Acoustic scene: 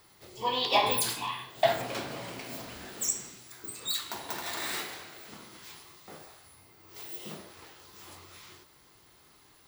elevator